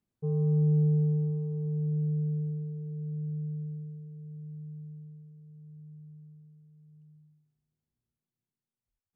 Very simply, a metal salad spinner, pinged by my finger.
bell, hit, metallic